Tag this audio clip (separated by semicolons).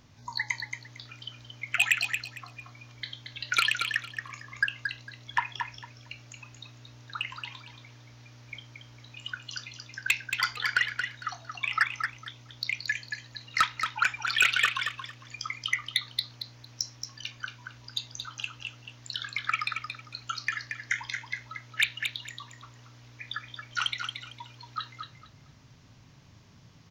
water; gout; drop